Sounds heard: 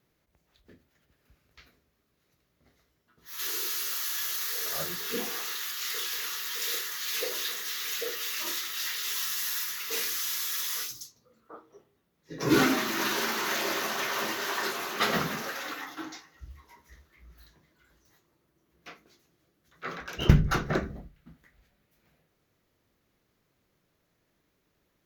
door open close, running water, toilet flushing